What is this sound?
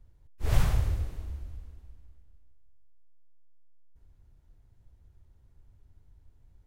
Woosh Low 03
White noise soundeffect from my Wooshes Pack. Useful for motion graphic animations.
swoosh, whoosh, soundeffect, swish, effect, sfx, fly, wind, woosh, space, wish, swash, scifi, swosh, transition, future, wave, fx, noise